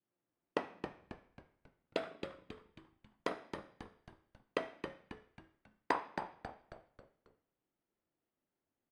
Pick Hitting Rock
A miner's pick hitting a rock wall.